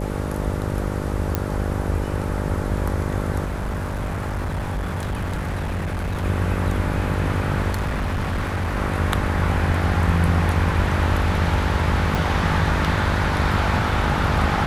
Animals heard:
American Robin, Northern Cardinal